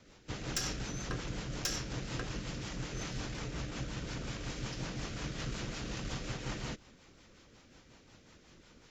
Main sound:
valve